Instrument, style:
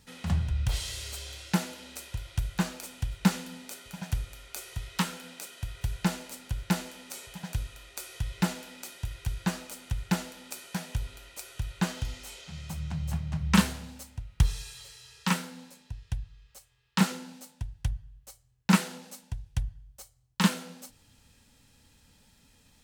drum kit, rock